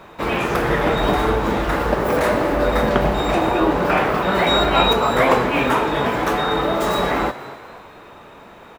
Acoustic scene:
subway station